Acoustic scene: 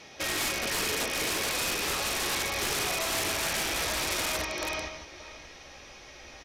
restaurant